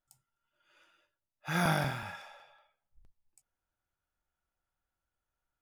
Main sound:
sigh